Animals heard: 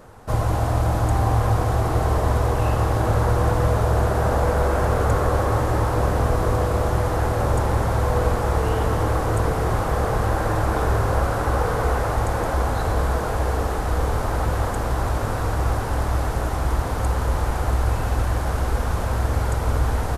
unidentified bird